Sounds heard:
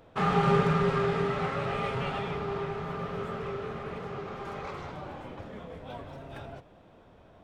race car and auto racing, accelerating and revving and vroom, car, motor vehicle (road), vehicle, engine